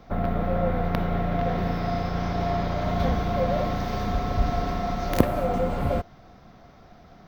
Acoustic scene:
subway